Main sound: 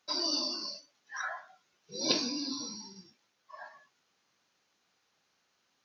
sniff